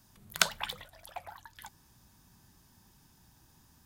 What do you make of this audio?
Tiny Splash
Dropping a plastic pen into a large bowl of water. Could be used for other lightweight objects falling into water.
fish, pen